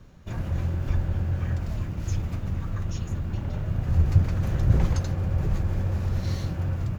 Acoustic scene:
car